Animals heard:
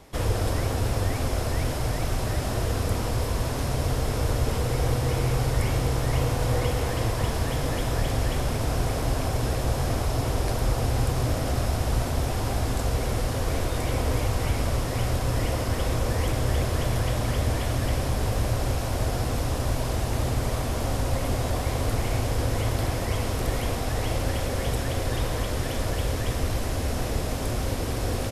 Northern Cardinal